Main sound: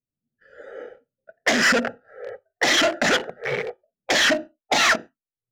cough